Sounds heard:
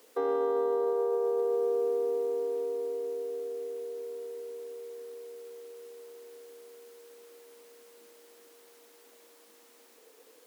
strum, guitar, plucked string instrument, musical instrument, music